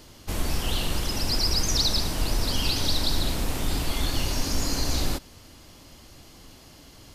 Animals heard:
Chestnut-sided Warbler, Northern Parula, Red-eyed Vireo